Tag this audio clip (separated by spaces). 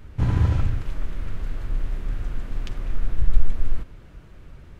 Field-Recording Wind Nature